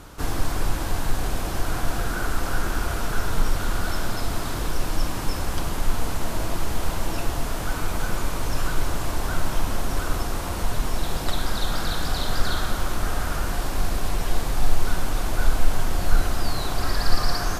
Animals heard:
American Crow, Black-throated Blue Warbler, Ovenbird, Unknown Mammal